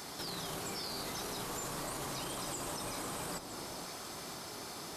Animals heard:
Rufous-collared Sparrow